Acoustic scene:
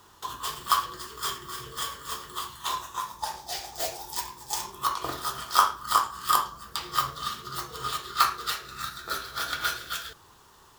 restroom